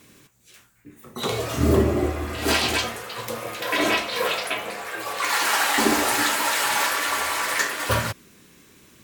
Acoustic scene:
restroom